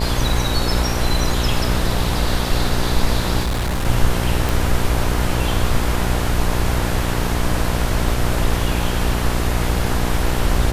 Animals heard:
Ovenbird, Red-eyed Vireo, Winter Wren